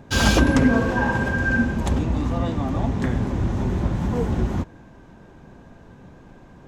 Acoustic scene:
subway